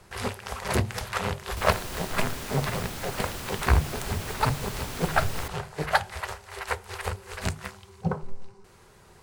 Tubbing wet fake leather. Very annoying sound.